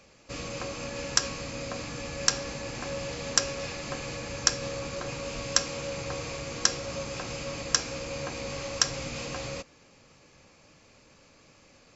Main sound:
valve